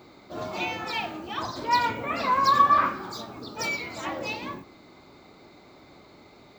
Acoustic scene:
residential area